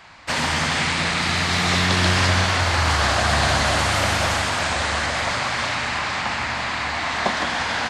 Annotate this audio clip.
Standing alongside the road, Saturday night, 6/27 on our stop before heading out to Washington DC in the morning to protest against everything possible. The carpet had piss stains and dead bugs and cobwebs were everywhere. $40 bucks well spent.